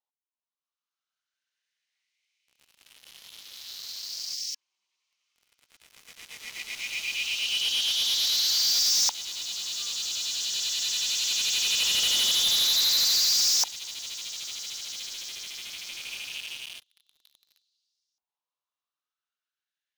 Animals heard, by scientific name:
Neotibicen tibicen